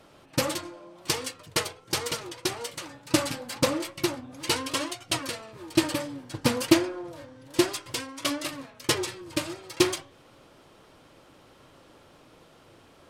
Intonomuri Documentation 02
Recording of students building intonomuri instruments for an upcoming Kronos Quartet performance.
intonomuri, workshop, woodwork